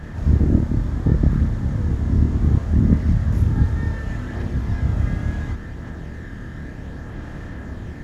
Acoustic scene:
residential area